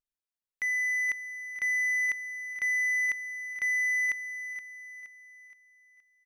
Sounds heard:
alarm